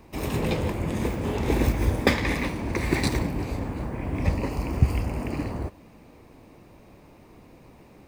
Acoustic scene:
residential area